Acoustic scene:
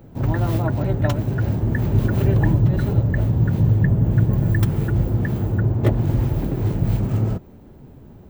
car